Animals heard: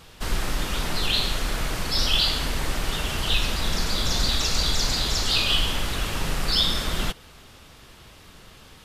Ovenbird, Red-eyed Vireo